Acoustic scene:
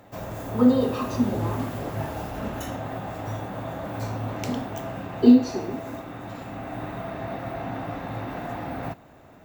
elevator